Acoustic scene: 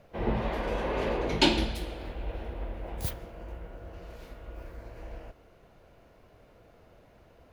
elevator